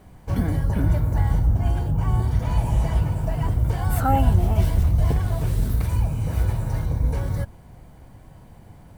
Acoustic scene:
car